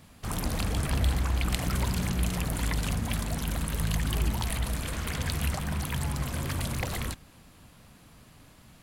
Fountain in city, noise of traffic.
city, traffic, fountain